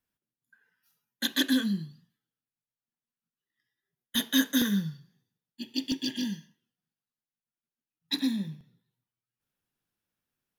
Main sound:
throat clearing